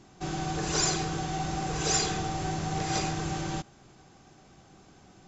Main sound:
slide rail